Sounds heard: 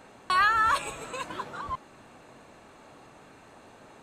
laughter, human voice